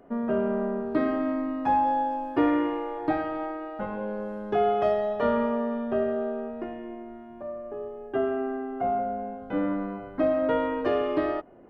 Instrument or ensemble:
solo piano